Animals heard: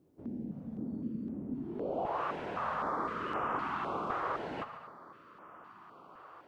Black-throated Green Warbler, Red-eyed Vireo